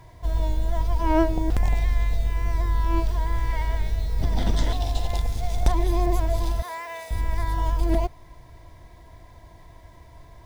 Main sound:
mosquito